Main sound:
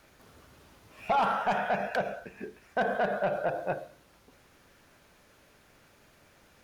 laughter